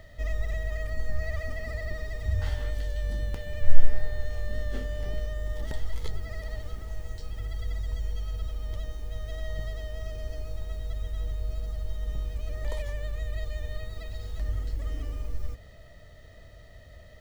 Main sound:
mosquito